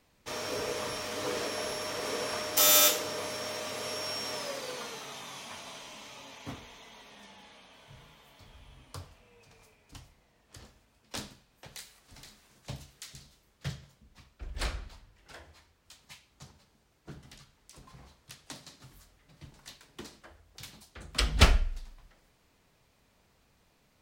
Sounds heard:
bell ringing, door open close, footsteps, vacuum cleaner